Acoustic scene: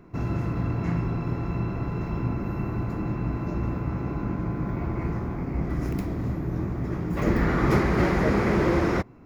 subway